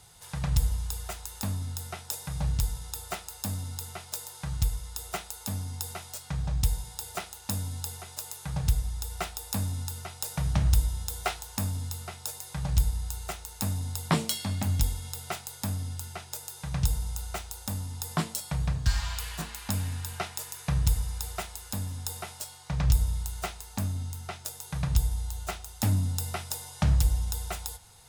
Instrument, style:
drum kit, latin